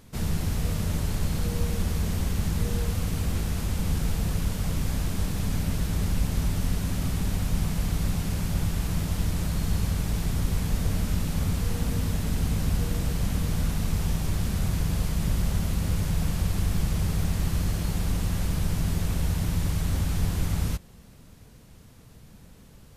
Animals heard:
Black-throated Green Warbler, Mourning Dove